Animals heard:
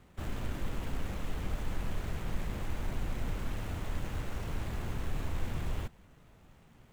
Black-throated Green Warbler